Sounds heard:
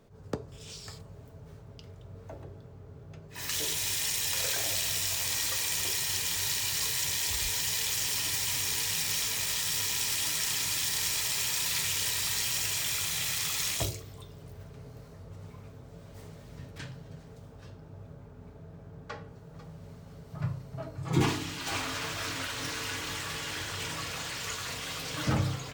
running water, toilet flushing